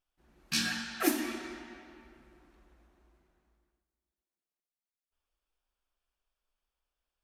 Fatal Fart
Real farts with some natural reverb. Recorded with a fucked up iPhone 7 in a disgusting screwed up pub. As always I was dead drunk and farted away on the lovely toilets there.
pub, fart, fun, ambient, human, flatulation, drunk, stink, beer, male, wow, disgusting, reverb, voice